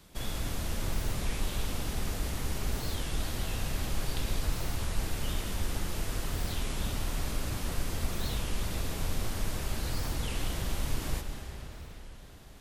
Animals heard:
Blue-headed Vireo